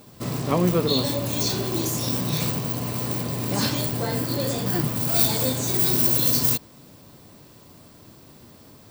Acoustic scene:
crowded indoor